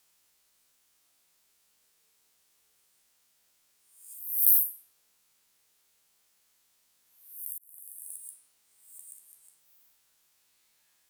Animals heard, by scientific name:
Isophya modesta